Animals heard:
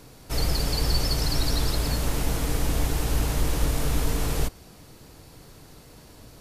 Yellow-rumped Warbler